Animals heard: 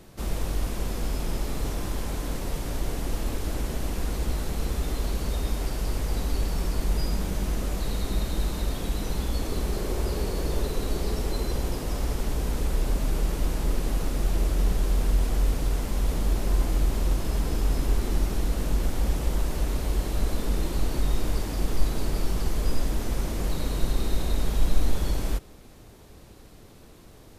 Black-throated Green Warbler, Winter Wren